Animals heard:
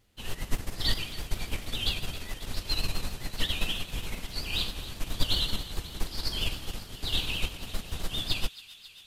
Red-eyed Vireo